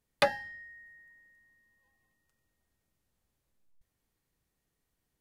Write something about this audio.
Hitting a metal gate with a wooden rod.